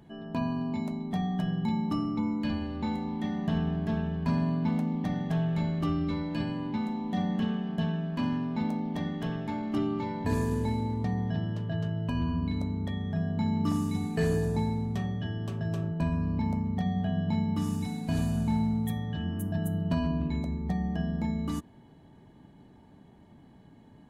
Joy Safari
A happy song with a stable hypnotic 'build up'.
acoustic, ambient, drums, guitar, happy, hypnotic, music, pizzicato, song, strings, xylophone